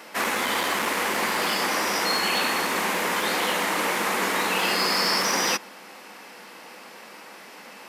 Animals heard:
Black-throated Green Warbler, Red-eyed Vireo